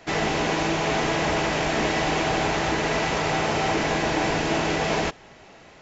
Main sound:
fan